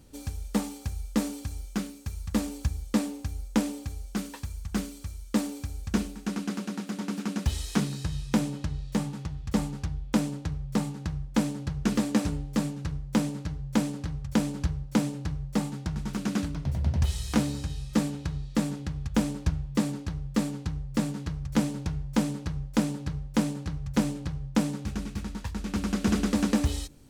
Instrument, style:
drum kit, rock